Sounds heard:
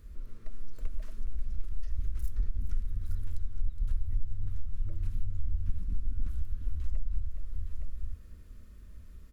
walk and footsteps